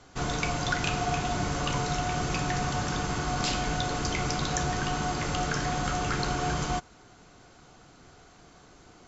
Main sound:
pump